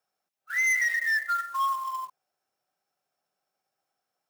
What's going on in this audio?
Whistle Project 1
I did some whistling and effected the speed, pitch, and filters in a few ways